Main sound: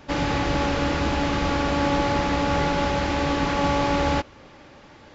fan